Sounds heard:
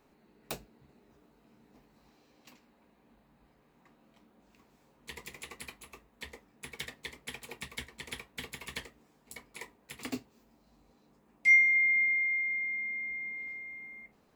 keyboard typing, light switch, phone ringing